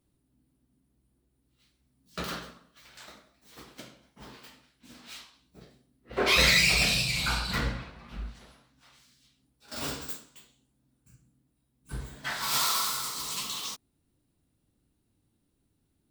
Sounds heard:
door open close, footsteps, running water, wardrobe drawer open close